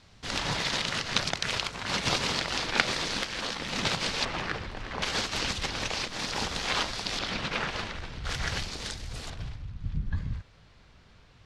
dragging a bag of coal along some gravel. recorded with a marantz
gravel, heavy